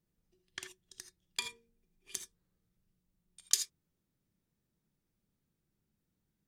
Breaking a pop tab off the top of a soda can.